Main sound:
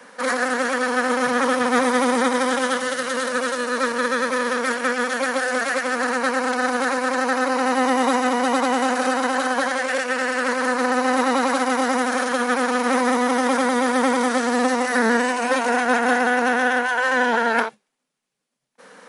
insect buzz